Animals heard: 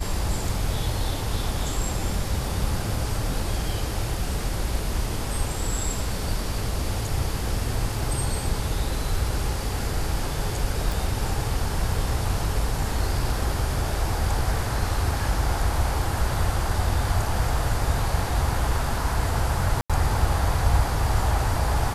unidentified bird